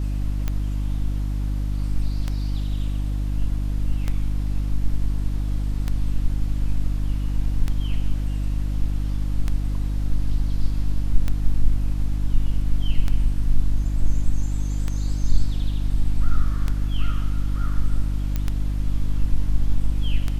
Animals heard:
American Crow, American Robin, Black-and-white Warbler, Mourning Warbler, Veery